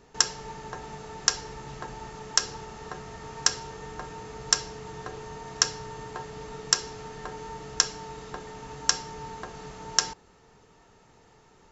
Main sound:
valve